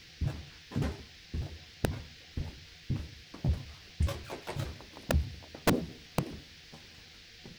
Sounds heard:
walk and footsteps